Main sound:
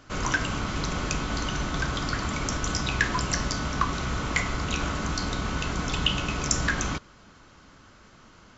pump